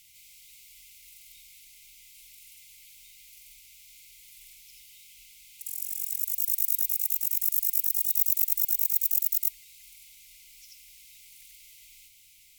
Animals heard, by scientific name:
Bicolorana bicolor